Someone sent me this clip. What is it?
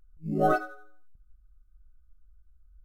Teleport Casual
Quick teleport / interface event thingy